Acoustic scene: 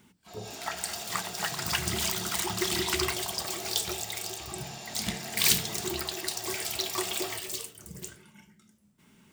restroom